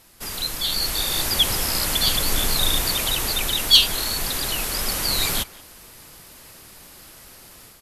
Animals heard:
Eurasian Skylark, Hawaii Amakihi